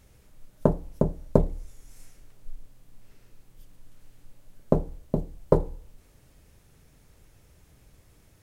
knocking on door
Knocking on a wood door
wood, door, knocking